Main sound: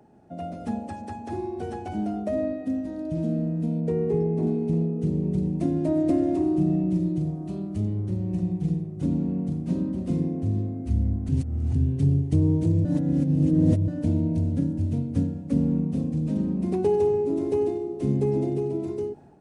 piano